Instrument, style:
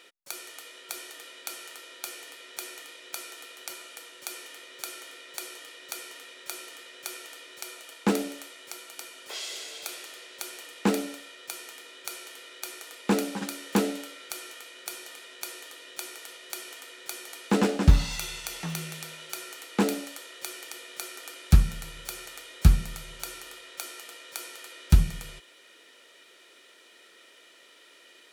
drum kit, jazz